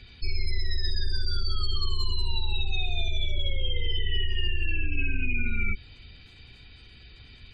Fx Glitch 2
fx, glitch